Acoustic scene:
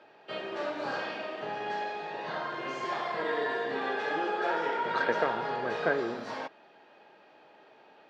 cafe